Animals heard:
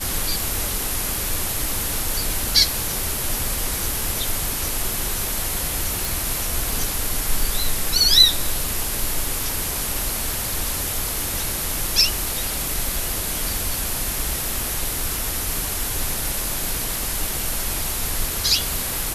Hawaii Amakihi